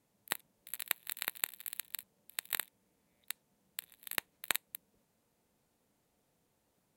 VERY weak Electric Spark Sound 1
A quick recording of a light switch that sucks in my house for foley. Recorded on the zoom H5 stereo mic. I cleaned up the audio and it is ready to be mixed into your work! enjoy!